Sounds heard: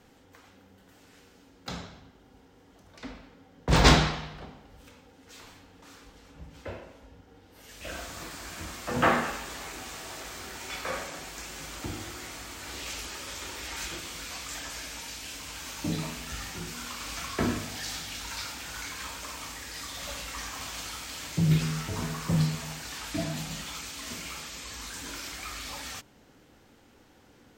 door open close, footsteps